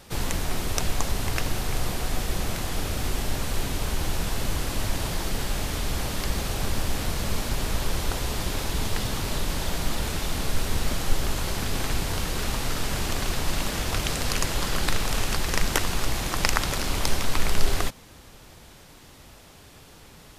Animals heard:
Ovenbird